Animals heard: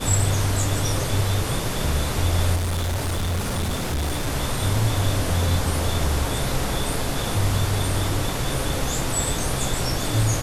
Chestnut-capped Brushfinch